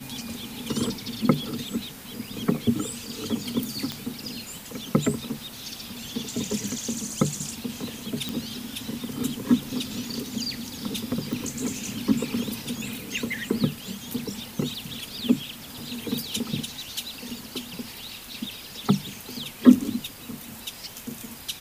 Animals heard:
Purple Grenadier